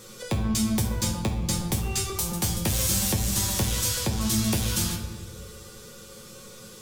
Future Rave 128bpm
This sound was created with layering and frequency processing.
BPM 128
Background, Dance, Electronic, Future, Melody, Synthesizer